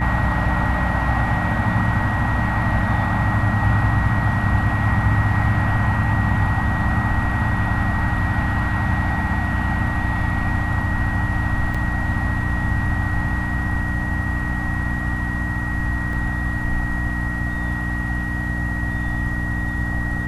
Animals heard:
Blue Jay